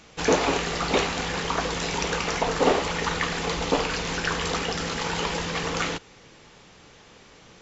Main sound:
pump